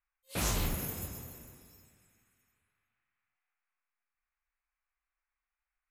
FUN-EXPLOSION06
A fun hit I used for several "instant" explosions in 2D animation.
explode, glitter, bam, gun, july, shot, boom, cracker, pop, bang, boo, explosive, xplode